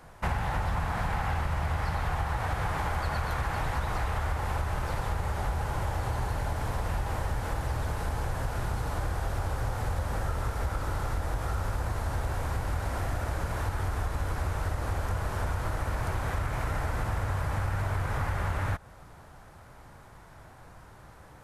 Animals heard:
American Goldfinch